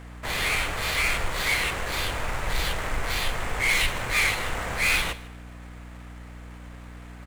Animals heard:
Steller's Jay